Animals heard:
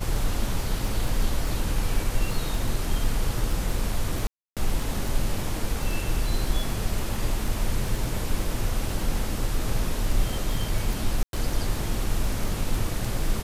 Hermit Thrush, Ovenbird